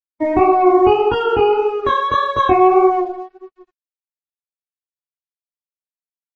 Game Over
Game, Over